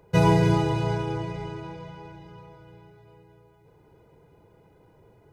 12 ca chord
pitched up hit could use for a happy hardcore riff
chords, hits, one, samples, sounds, synth